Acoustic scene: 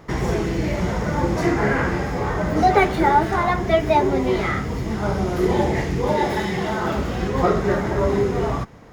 crowded indoor